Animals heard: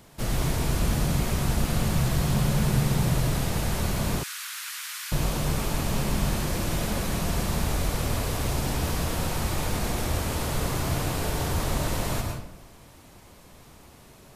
Golden-crowned Kinglet